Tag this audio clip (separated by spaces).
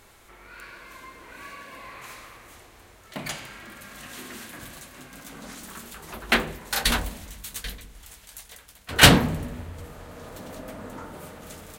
binaural elevator field-recording machine